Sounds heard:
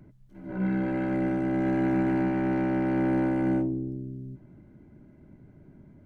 bowed string instrument, musical instrument, music